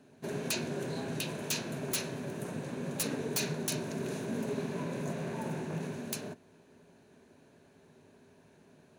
20091217.13.metal.knocking
knocking softly with a key on a big metal sculpture. Recorded in Seville (Plaza Nueva) during the filming of the documentary 'El caracol y el laberinto' (The Snail and the labyrinth), directed by Wilson Osorio for Minimal Films. Shure WL183 capsules, Fel preamp, Olympus LS10 recorder.
ambiance, city, field-recording, metal, seville